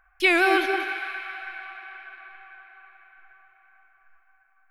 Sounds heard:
singing, human voice